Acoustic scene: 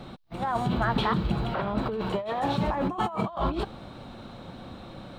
restaurant